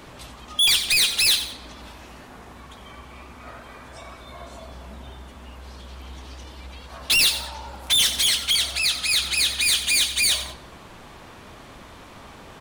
Exotic Birds 02
Unspecified exotic bird calls. Recorded at an enclosure in Jesmond Dene, Newcastle upon Tyne, UK. September 2016.
UK, England, Birds, Newcastle, upon, Jesmond-Dene, Tyne, Exotic